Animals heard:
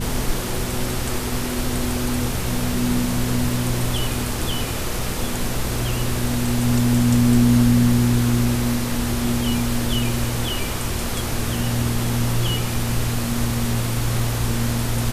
American Robin